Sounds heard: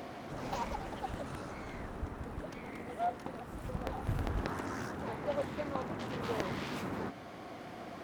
gull and seagull, bird, wild animals, animal